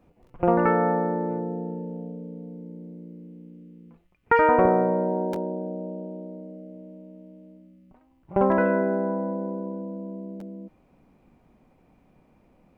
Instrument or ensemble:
electric guitar